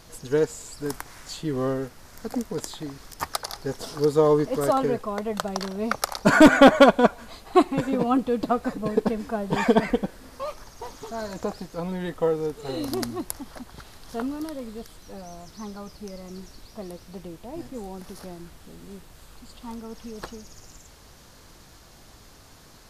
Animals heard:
Nashville Warbler, Northern Parula